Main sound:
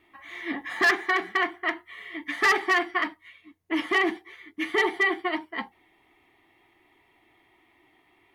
laughter